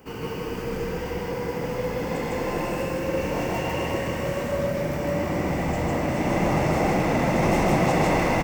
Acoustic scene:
subway